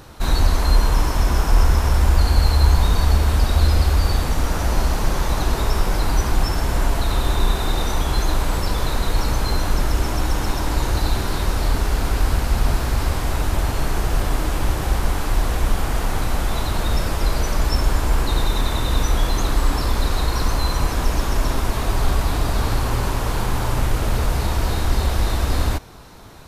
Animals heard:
Ovenbird, Winter Wren